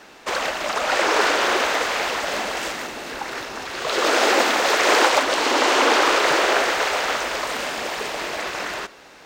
Waves-BlackForest-Mst2-1644
Recorded waves on the shore at lake Sam Rayburn in the Black Forest community on April 4, 2010, around 7 to 9 pm. Used a Marantz PMD661 with 2 Rode NT1A mics. Had issues with a *lot* of boats on the lake and several airplanes passing over. Tried a new approach in post processing with using side-chained dynamic eq plugins to handle frequency pegs from boats and planes alike. Figured it would be nice to just drop those frequencies down a good bit when they peak over a certain level, then let everything come back up when the pegs disappear. Worked like a charm. Very interesting ways to handle pegged frequencies instead of trying to hammer them all down individually with narrow-band EQ for small periods of time. Anyhow, side-chained dynamic eq seems to more efficiently let the sounds "breathe" as the airplane and boat motors change frequency and intensity. Not much less headache than hammering all the pegs down manually, but it certainly sounds more fluid for the most part.